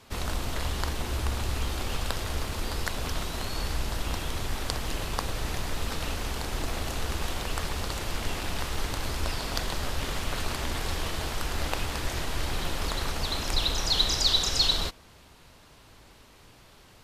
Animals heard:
Eastern Wood pewee, Ovenbird